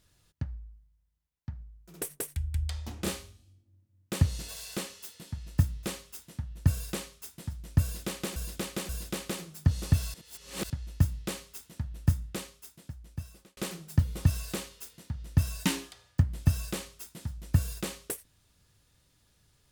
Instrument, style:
drum kit, jazz